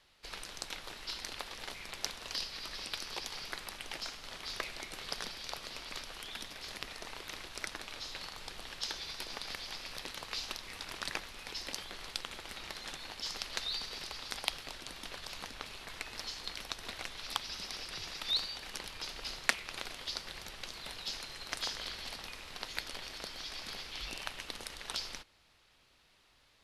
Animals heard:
Iiwi